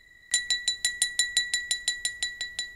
Tapping on a water glass to get attention before a speech perhaps.